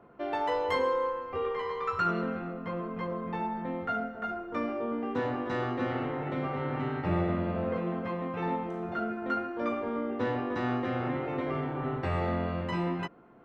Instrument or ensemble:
solo piano